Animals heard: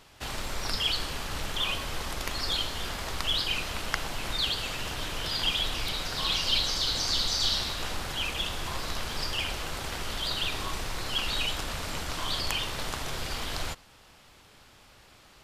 Common Raven, Ovenbird, Red-eyed Vireo, Scarlet Tanager